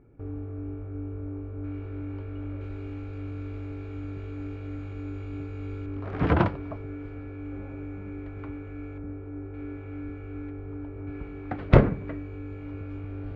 fridge open and close with hum
A fridge door being opened and closed, the fridge is humming too.
food, fridge